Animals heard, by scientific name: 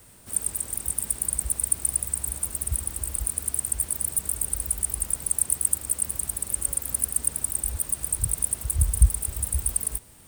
Decticus albifrons